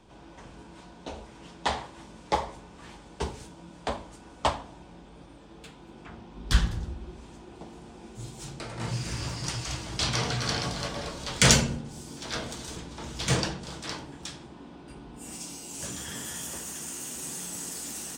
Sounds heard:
door open close, footsteps, running water